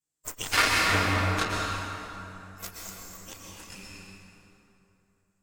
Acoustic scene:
restroom